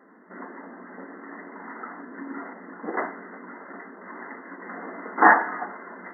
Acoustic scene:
kitchen